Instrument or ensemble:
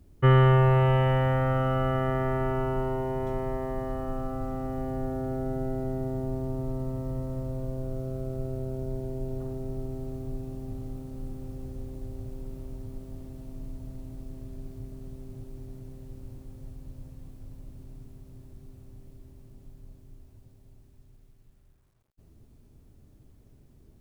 grand piano